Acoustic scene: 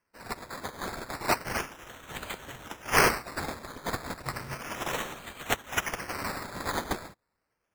kitchen